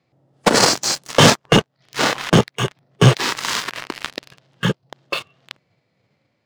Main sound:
throat clearing